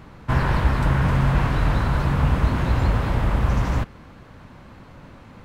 Small city park athmosphere 2
Small city park surrounded by a highway and tramways and one building.
Recorded 2012-09-28 01:15 pm.
hum, saw, suburb, September, city, people, Russia, leaves, rumble, soundscape, park, birds, autumn